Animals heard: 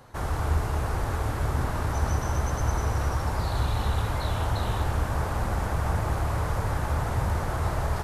Downy Woodpecker, Red-winged Blackbird